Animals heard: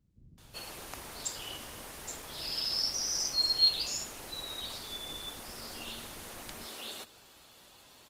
Black-capped Chickadee, Black-throated Green Warbler, Red-eyed Vireo